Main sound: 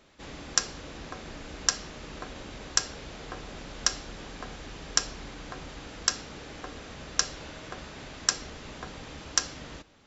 valve